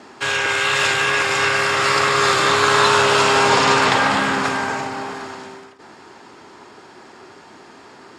snowmobiles pass by medium speed nice thin
snowmobiles, by, medium, pass, speed